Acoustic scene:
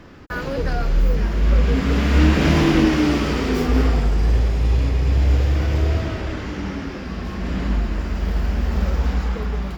street